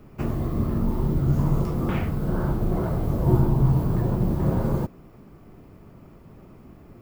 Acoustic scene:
elevator